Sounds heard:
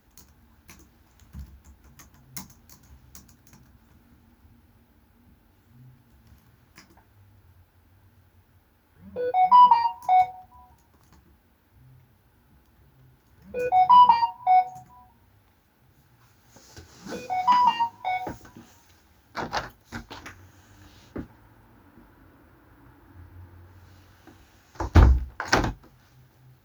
keyboard typing, phone ringing, window open close